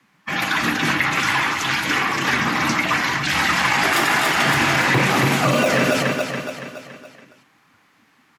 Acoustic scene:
kitchen